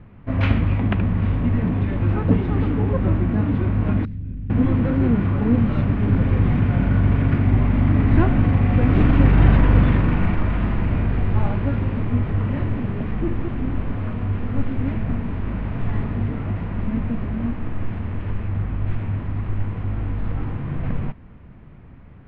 walk thru shop
Walk thru supermarket. Different hum of refrigerators and other noises. Russian speech.
See also in the pack.
Recorded: 08-03-2013.
ambience, ambient, atmo, background-sound, cold-machine, hum, market, marketplace, shopping, soundscape